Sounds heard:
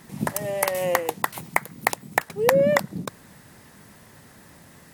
applause, cheering, clapping, human group actions, hands